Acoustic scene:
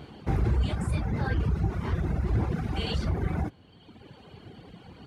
subway